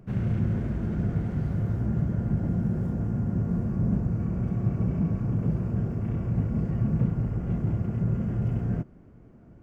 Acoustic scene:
subway